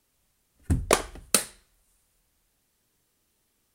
Book Drop
this is the sound of a book being dropped
book, paper, OWI, dropped